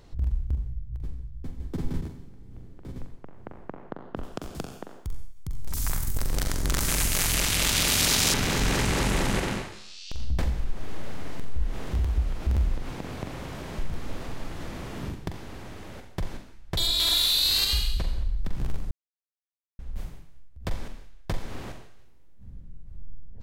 1st version of random patch 64
artificial, random